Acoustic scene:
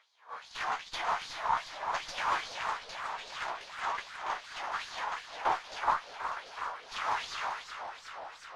restroom